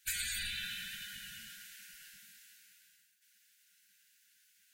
catapult for tiny things
recordings of a grand piano, undergoing abuse with dry ice on the strings
scratch, torture, dry